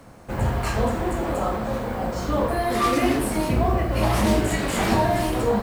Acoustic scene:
cafe